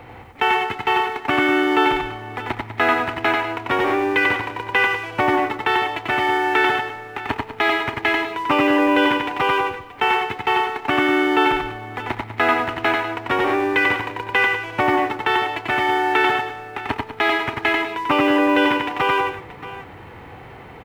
D, E and G
guita, guitar, guitar-chords, rhythm-guitar